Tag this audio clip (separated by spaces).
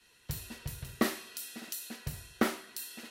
16 drum